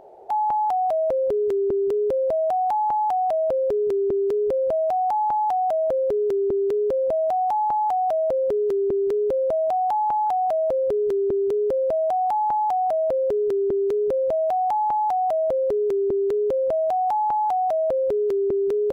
Created using Audacity
200ms intervals